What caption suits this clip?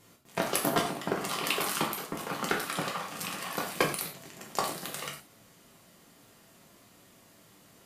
Bridge Collapse
Sequence of a bridge collapsing (obviously not real). Made with several brances and logs.
Any questions?
sequence, bridge, branches, collapse